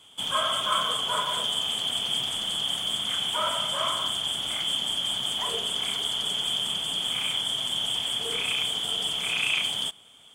Night ambiance in a central Spanish country house: distant dog barkings, crickets chirping, frogs croaking every now and then. Recorded near Madrigal de la Vera (Cáceres Province, Spain) using Audiotechnica BP4025 > Shure FP24 preamp > Tascam DR-60D MkII recorder.